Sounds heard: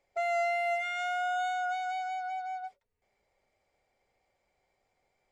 wind instrument and woodwind instrument, musical instrument, music